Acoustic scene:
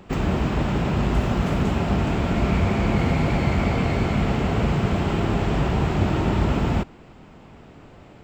subway